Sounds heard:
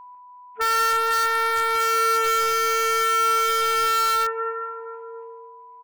wind instrument and woodwind instrument, musical instrument, music